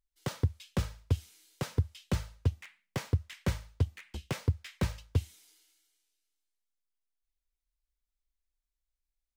Chilly Billy 90BPM
A chilling drum loop perfect for modern zouk music. Made with FL Studio (90 BPM).